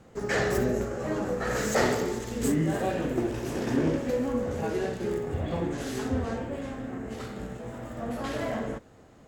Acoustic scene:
crowded indoor